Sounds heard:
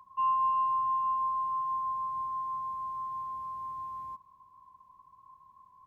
bell